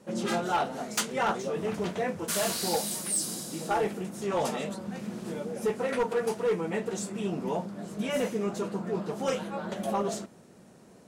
20160814 bus.guide.02
A guide talks in Italian during a vertiginous 'navetta' (shuttle bus) ride taking tourists from Serru Lake to Colle del Nivolet, in the Alps (Gran Paradiso National Park, Piedmont Region, Italy). PCM-M10 recorder with internal mics
road, Italian, bus, mountains, voice, field-recording, male, tour